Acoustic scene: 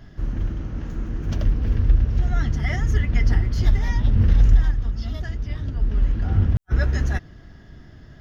car